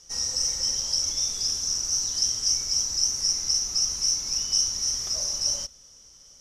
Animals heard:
Black-faced Antthrush, Bluish-fronted Jacamar, Piratic Flycatcher, unidentified bird